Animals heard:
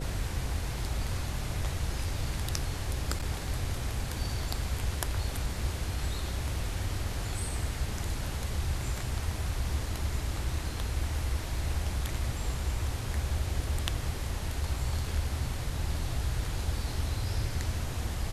unidentified bird